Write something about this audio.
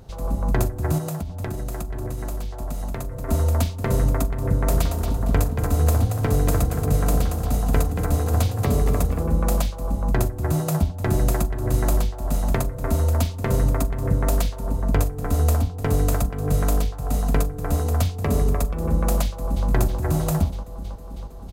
chill music
music, percussion-loop, song, ambient, improvised, chill, loop